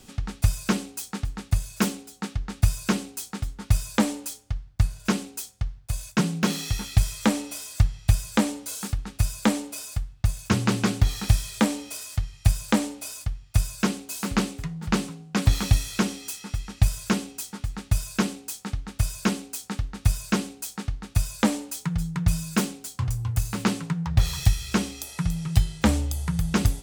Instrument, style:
drum kit, jazz